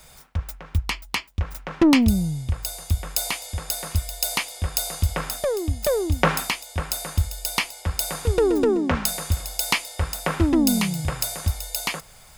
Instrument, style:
drum kit, latin